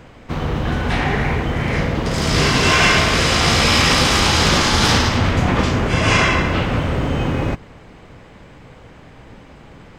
Construction Site Sound - Take 1
atmo, construction, ambiance, soundscape, loud, ambient, rumble, background, site, background-sound, atmos